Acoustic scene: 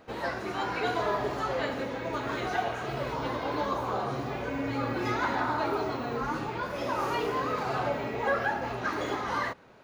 crowded indoor